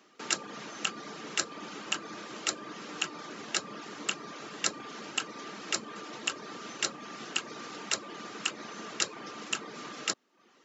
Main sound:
valve